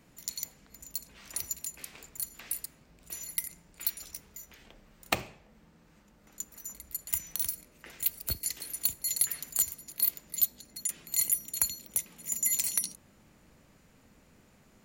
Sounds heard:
footsteps, keychain, light switch